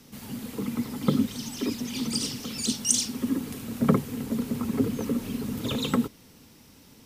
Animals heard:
White-browed Sparrow-Weaver